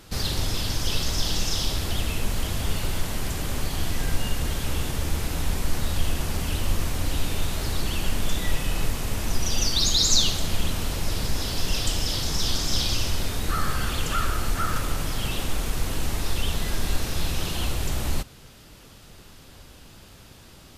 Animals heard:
American Crow, Chestnut-sided Warbler, Ovenbird, Red-eyed Vireo, Wood Thrush